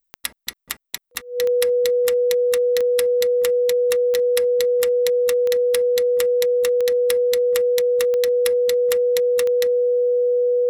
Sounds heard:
clock, mechanisms